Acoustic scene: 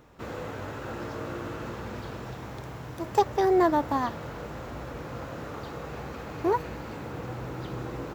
residential area